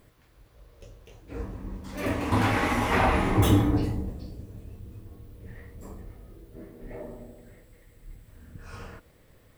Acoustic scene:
elevator